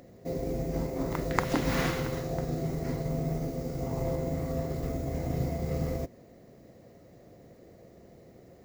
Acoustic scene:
elevator